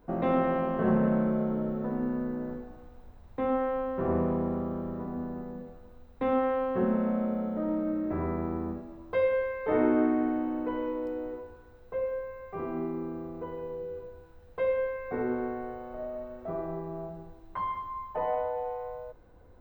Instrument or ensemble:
solo piano